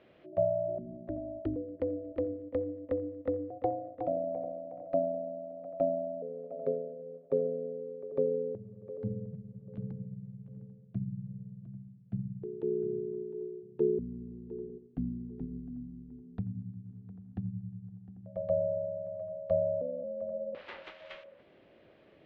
dub bell 009 efxatmo
bell/vibe dubs made with reaktor and ableton live, many variatons, to be used in motion pictures or deep experimental music.
reaktor, vibe, dub, bell